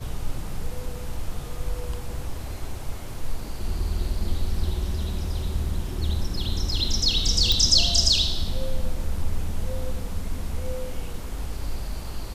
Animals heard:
Mourning Dove, Ovenbird, Pine Warbler